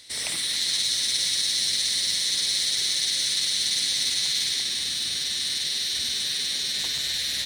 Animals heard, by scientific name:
Psaltoda harrisii